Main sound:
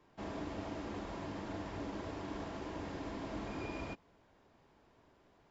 fan